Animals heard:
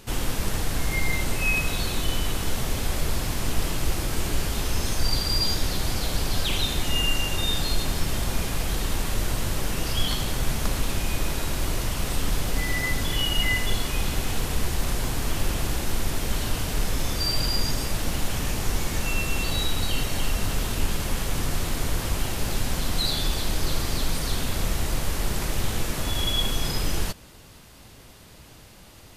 Black-throated Green Warbler, Blue-headed Vireo, Hermit Thrush, Ovenbird